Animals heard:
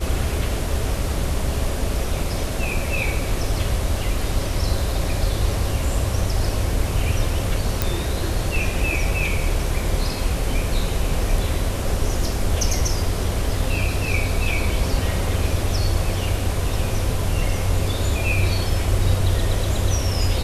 Red-winged Blackbird, Song Sparrow, Tufted Titmouse, unidentified bird